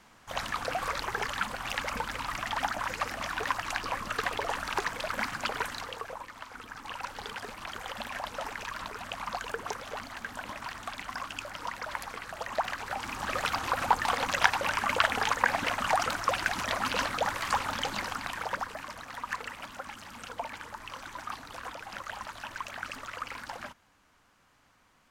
babling from a small water stream. Recorded at the tiny village of Peñalba de Santiago ( León province, NW Spain) using two Primo EM172 capsules, FEL Microphone Amplifier BMA2, PCM-M10 recorder